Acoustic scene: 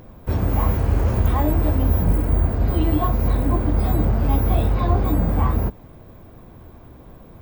bus